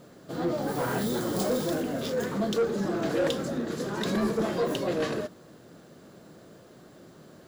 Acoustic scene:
park